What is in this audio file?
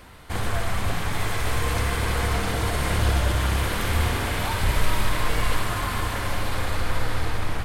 winkel centrum parkeerplaats MS
Shopping mall car parking, recorded in MS stereo
shopping, amtosphere, carparking, mall, atmo